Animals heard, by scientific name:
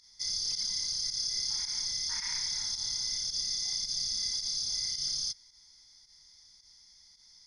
Boana albopunctata